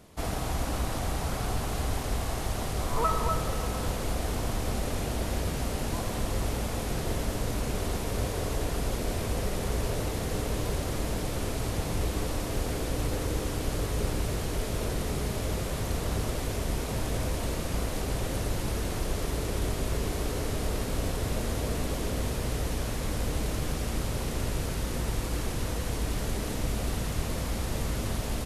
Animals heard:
Canada Goose